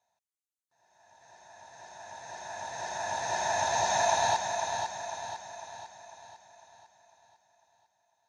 A death breath I made using my own recording of my breath into an app on my phone and tweaking and reversing it in Audacity. Hope you enjoy!!!!!!!!
breath, Death, dying, horror, macabre, reverse, sad